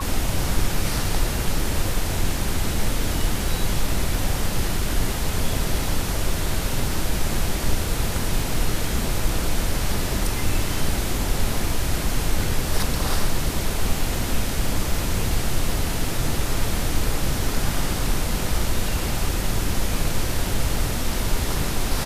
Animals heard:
Hermit Thrush